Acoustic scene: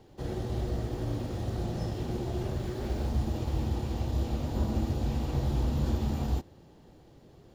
elevator